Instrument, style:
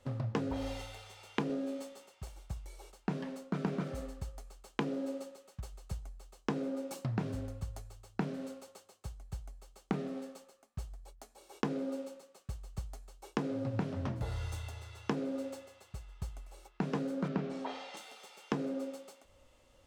drum kit, rock